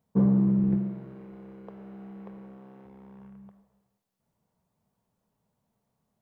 Sample07 (acid-B- 8)
Acid one-shot created by remixing the sounds of
tb, one-shot, 303, synth, acid